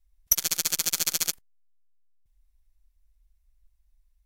A short electronic noise loosely based on insects.